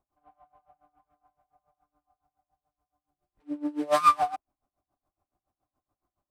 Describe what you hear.
reverberated PVC fujara D samples
Fujaras and other overtone flutes exhibit all their splendour and richness of sound in a nice reverb. So I uploaded some reverberated fujaras. You can download and use raw samples also.
ethnic-instruments, fujara, overtone-flute, overtones, pvc-fujara, sample, woodwind